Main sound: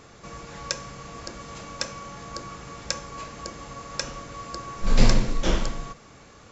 valve